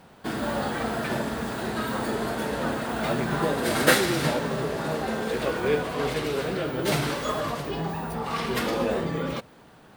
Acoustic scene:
cafe